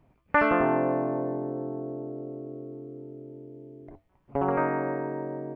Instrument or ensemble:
electric guitar